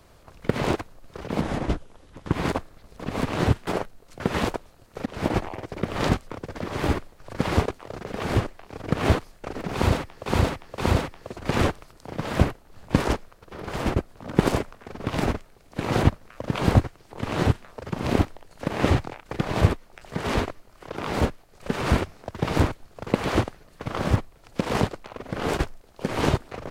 STE-015 snowshoe
Walking in very soft snow while wearing snowshoes.
crunch, foley, snowshoe, snow, walk, winter, geotagged